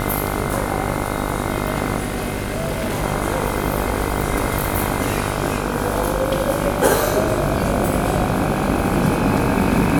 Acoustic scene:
subway station